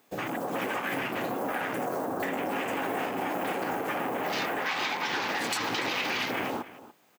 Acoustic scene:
kitchen